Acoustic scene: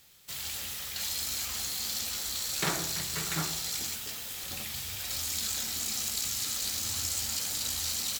restroom